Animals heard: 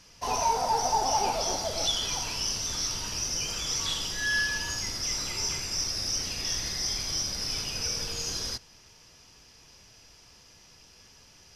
Black-billed Thrush, Buff-throated Saltator, Thrush-like Wren, White-winged Becard